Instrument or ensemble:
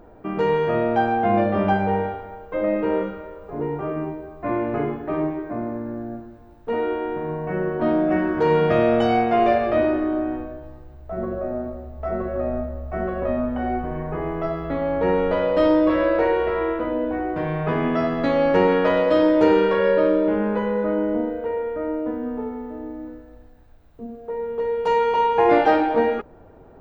solo piano